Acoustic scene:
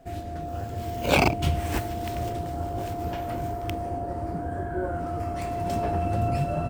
subway